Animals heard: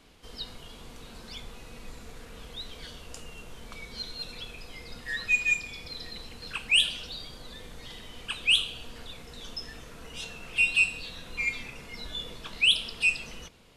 Apapane, Iiwi